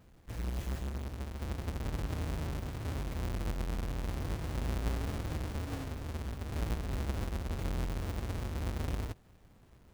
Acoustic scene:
bus